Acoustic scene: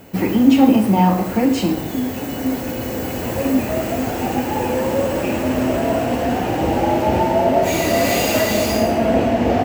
subway station